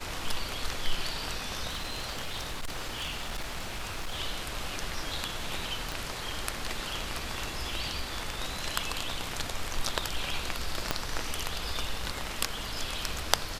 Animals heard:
Eastern Wood pewee, Red-eyed Vireo